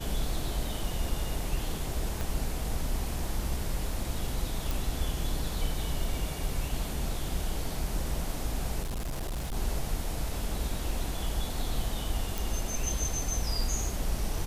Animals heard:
Black-throated Green Warbler, Northern Parula, Purple Finch